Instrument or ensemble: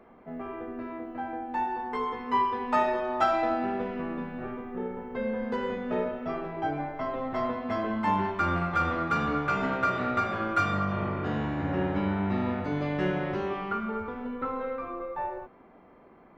solo piano